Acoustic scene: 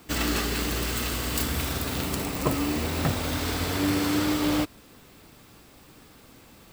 street